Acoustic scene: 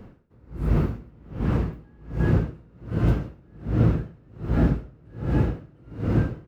subway